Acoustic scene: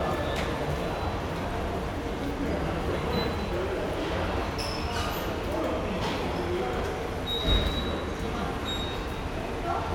subway station